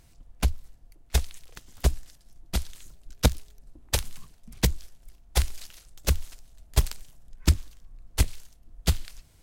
Stomping through the forest. Breaking snapping twigs. rustling leaves
foot, forest, steps, stomps, tromp, walk